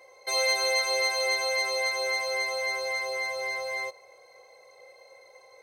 Goodbye, Until Next Time
Here's the perfect suspenseful "goodbye". Works perfectly to conclude until next week. Leave your audience hanging on the edge of their seat only to realize they have to wait until next week to see the conclusion.
Recorded with the Yamaha YPG-525 using the GoblinSynth and Audacity.
No acknowledgment necessary. I understand.
Thank you and have fun!
bye, conclusion, edgy, ending, goodbye, next-week, suspense, suspenseful, the-end